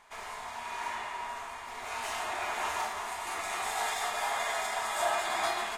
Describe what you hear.
metal drag&drop
drag & drop of heavy metal poles in an empty car park with more than 8 seconds of natural reverb.
recorded location :Théâtre-Auditorium de Poitiers-France
recorded with a couple of Neumann KM184 directly in protools via an M-box